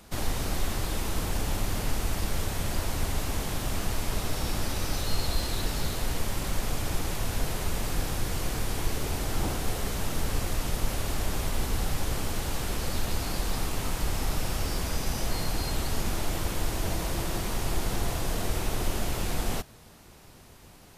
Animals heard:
Black-throated Green Warbler, Ovenbird